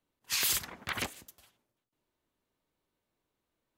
Book page change 1 1
Some foleys for you :)
page, turn, flip, paper, movement, change, sheet, book